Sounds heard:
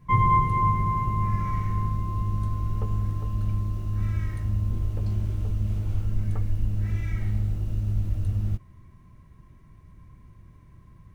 piano, keyboard (musical), musical instrument, music